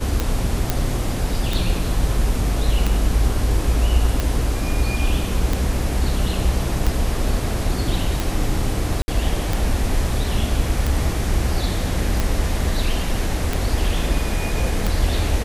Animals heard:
Blue Jay, Red-eyed Vireo